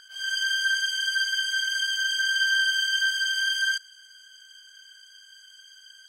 14-synSTRINGS90s-¬SW
synth string ensemble multisample in 4ths made on reason (2.5)
multisample, strings, synth, g5